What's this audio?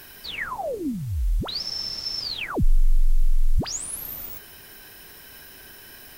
This was a sound created from a brown noise generated in reaper media. This sounds like a person trying to find a station on a radio. This was recorded in a tascam dr-40. This was edited on Reaper media.